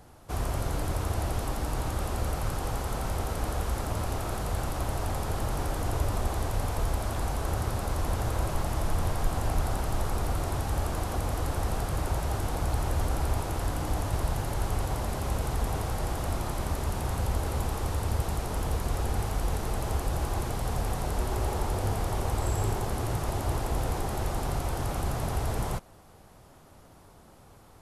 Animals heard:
Brown Creeper